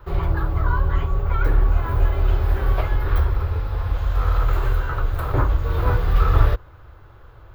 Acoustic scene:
bus